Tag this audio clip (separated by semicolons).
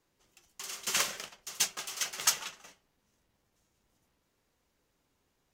crash; can; fall; 252basics; steel; bang; collapse